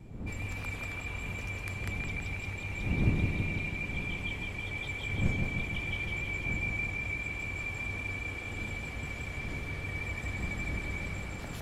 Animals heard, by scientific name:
Quesada gigas